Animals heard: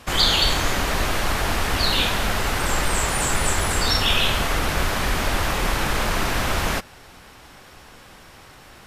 Black-and-white Warbler, Blackburnian Warbler, Red-eyed Vireo